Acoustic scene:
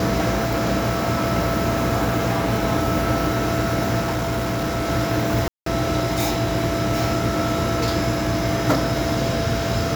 cafe